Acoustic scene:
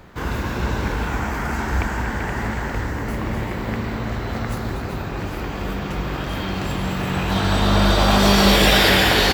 street